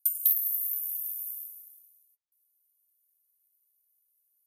Bright digital GUI/HUD sound effect created for use in video game menus or digital sound application. Created with Xfer Serum in Reaper, using VSTs: Orbit Transient Designer, Parallel Dynamic EQ, Stillwell Bombardier Compressor, and TAL-4 Reverb.
application, artificial, automation, bleep, blip, bloop, bright, click, clicks, command, computer, data, digital, effect, electronic, game, gui, hud, interface, machine, noise, pitch, serum, sfx, short, sound-design, synth, synthesizer, windows